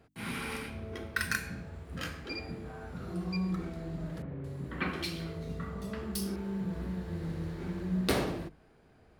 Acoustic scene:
cafe